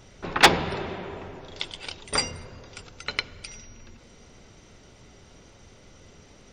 Clattering Keys 03 processed 01
rattling, shake, shaking, metal, motion, shaked, clattering, rattle